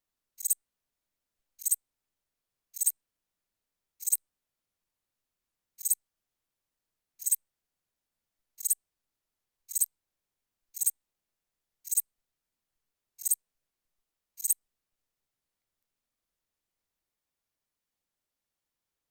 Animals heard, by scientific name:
Pholidoptera transsylvanica